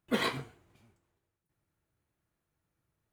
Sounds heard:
cough, respiratory sounds